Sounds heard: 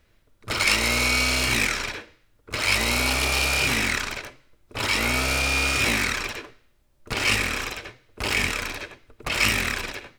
domestic sounds and home sounds